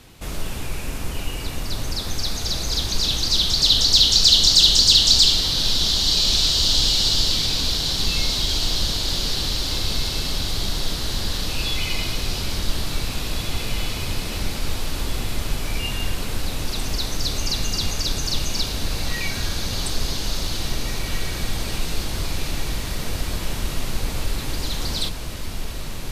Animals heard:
American Robin, Black-throated Blue Warbler, Ovenbird, Red-breasted Nuthatch, Wood Thrush